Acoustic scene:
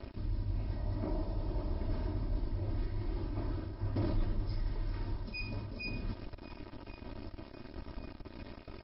elevator